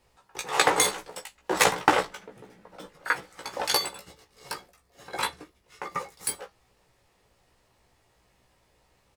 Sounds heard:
tools